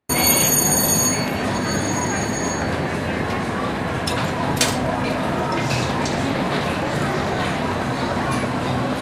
Dive Bomber Kids Carnival Ride
This is a carnival Merry Go Round giving rides without any music... so we hear the clanks and bangs of the metal ride going around and the chatter of nearby people, plus a bell, and the recorded sound effects of a kids' ride call the "Dive Bomber" right next door.
amusement, rides, carnival, voices, games, barker, people, field-recording, fair, midway, background, ambience, fun, kids